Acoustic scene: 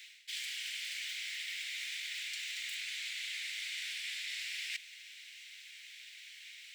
street